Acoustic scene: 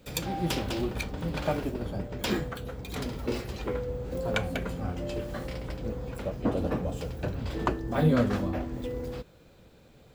restaurant